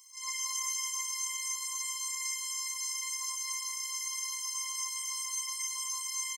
STRINGY-4791-2mx2PR D#6 SW
37 Samples Multisampled in minor 3rds, C-1 to C8, keyboard mapping in sample file, made with multiple Reason Subtractor and Thor soft synths, multiple takes layered, eq'd and mixed in Logic, looped in Keymap Pro 5 using Penrose algorithm. More complex and organic than cheesy 2 VCO synth strings.
Multisample, Bowed, Strings, Synth